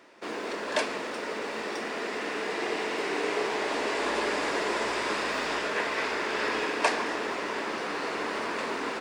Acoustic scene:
street